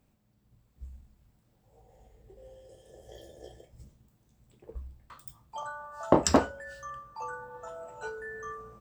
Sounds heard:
bell ringing, phone ringing